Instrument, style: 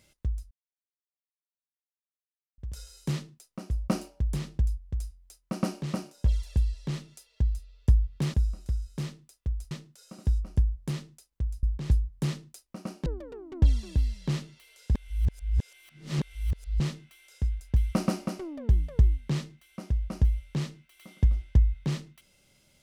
drum kit, rock